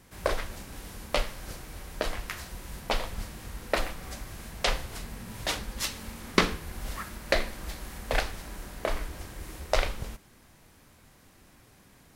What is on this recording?
Walking On Wood Floor
walking on a hardwood floor
floor, wooden, hardwood, walking